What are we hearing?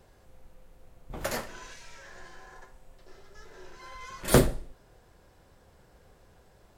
opening a door